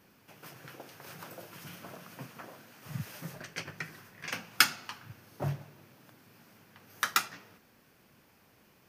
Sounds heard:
door open close